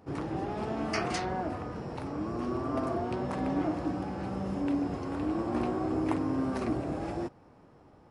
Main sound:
cow moo